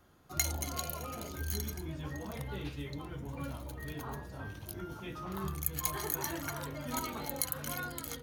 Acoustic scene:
crowded indoor